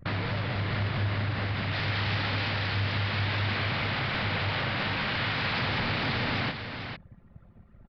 Beach - Waves & People
Recorded on Laguna Beach, CA in close proximity to the waves. There were other people on the beach so you'll hear them in the background as well.
Recorded outside with a Zoom H5 using the stereo microphones that come with it.
I would still appreciate it if I could see/hear the project this sound file was used in, but it is not required.
field-recording, water